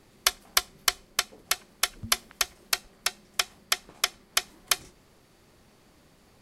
Mysounds HCP Maël plush
This is one of the sounds producted by our class with objects of everyday life.
France, Mysounds, Pac, Theciyrings